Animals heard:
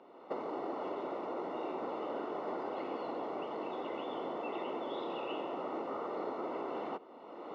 Eastern Wood pewee, Red-eyed Vireo, Scarlet Tanager